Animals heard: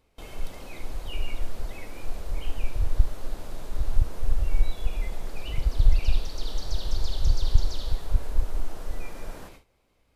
American Robin, Ovenbird, Wood Thrush